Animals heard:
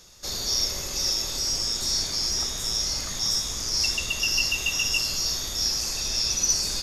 Hauxwell's Thrush, Little Tinamou